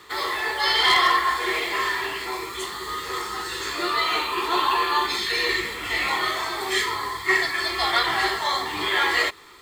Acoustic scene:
crowded indoor